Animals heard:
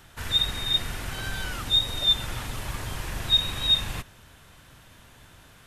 Red-backed Scrub-Robin